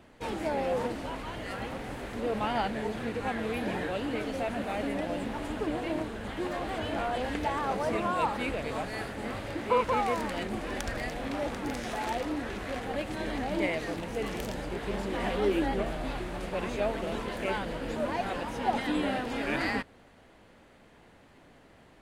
big crowd chatter
A big crowd of people chatting away. Recorded with Sony HI-MD walkman MZ-NH1 minidisc recorder and a pair of binaural microphones.
chat, crowd, chatter, laughing, laughter, gathering, outdoor, laugh